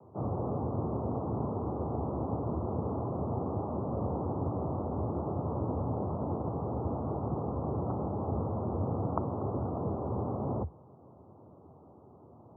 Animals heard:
Eastern Wood-Pewee, Red-eyed Vireo